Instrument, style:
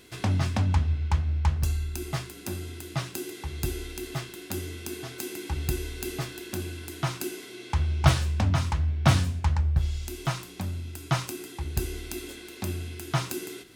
drum kit, latin